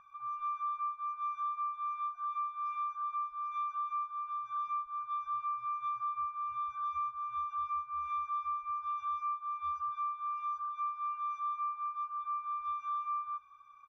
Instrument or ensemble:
wine glasses